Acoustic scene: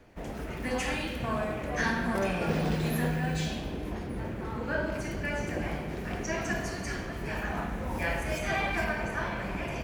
subway station